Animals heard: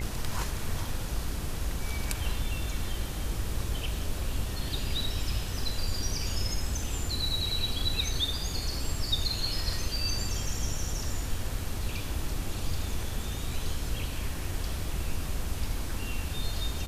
Eastern Wood pewee, Hermit Thrush, Ovenbird, Red-eyed Vireo, Winter Wren